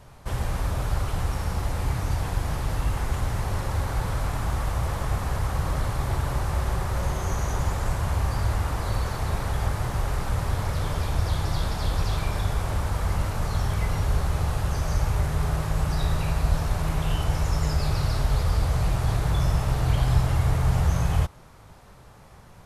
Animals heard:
Gray Catbird, Ovenbird, Yellow Warbler